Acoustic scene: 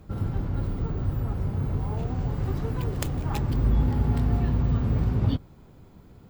bus